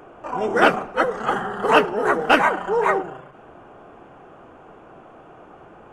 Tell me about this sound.
Dog sounds made by human2
These are dog sounds made by a small group of people and is very cartoonish.
cartoon, human, dog, bar, growl